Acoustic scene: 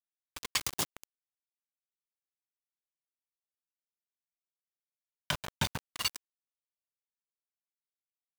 kitchen